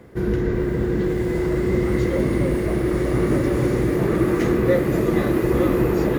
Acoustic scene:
subway